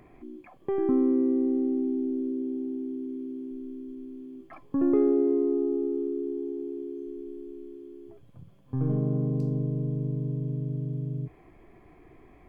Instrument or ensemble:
electric guitar